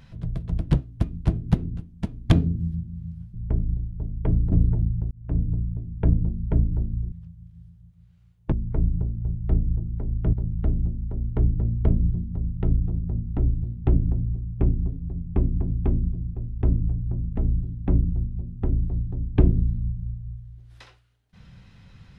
For this I mixed a low (-12 semitones) and a normal (unedited) version of the 17 inch drum. Playing a beat at 120 bpm. No reverb. 1 rhythm by hand, 1 with fingers and hand, and one with mallet.
Recorded with a SM58 in a sound-treated room.